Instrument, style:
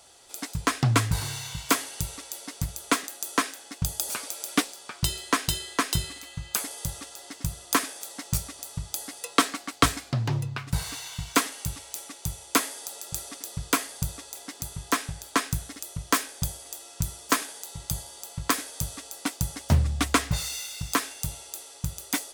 drum kit, funk